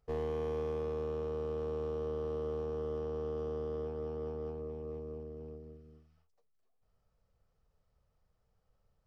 Baritone eb2 v127
The third of the series of saxophone samples. The format is ready to use in sampletank but obviously can be imported to other samplers. The collection includes multiple articulations for a realistic performance.
baritone-sax, jazz, sampled-instruments, sax, saxophone, vst, woodwind